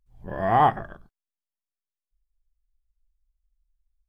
tiger roar sound
roar, tiger